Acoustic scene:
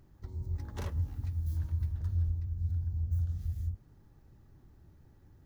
car